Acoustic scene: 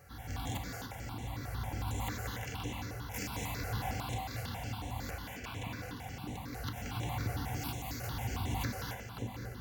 kitchen